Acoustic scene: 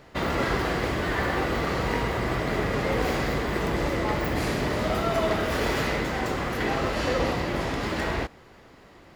crowded indoor